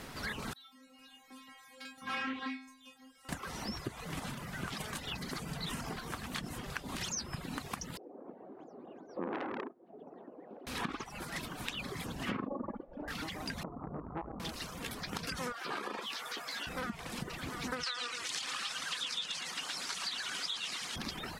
20060419.horse.snort
diverse sounds made by a horse while foraging, including several snorts. Birds in BG /sonidos varios hechos por un caballo mientras come, incluyendo varios resoplidos